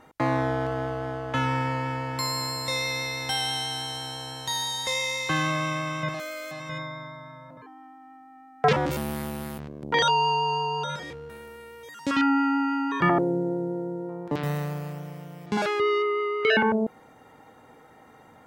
Yamaha PSS-370 - Sounds Row 4 - 01
Recordings of a Yamaha PSS-370 keyboard with built-in FM-synthesizer
Keyboard, PSS-370, Yamaha